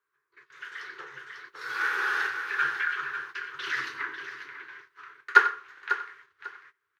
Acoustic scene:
kitchen